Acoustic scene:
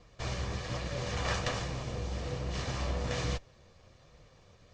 elevator